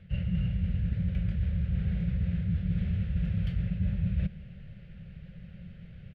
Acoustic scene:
subway